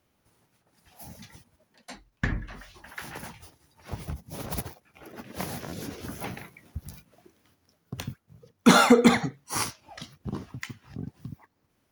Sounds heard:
door open close